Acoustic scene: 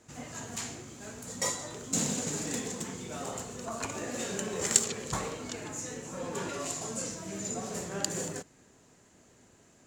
cafe